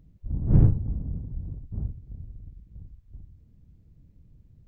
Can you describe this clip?
Quite realistic thunder sounds. I've recorded this by blowing into the microphone.